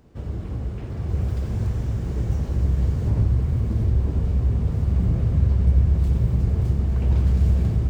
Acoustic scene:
subway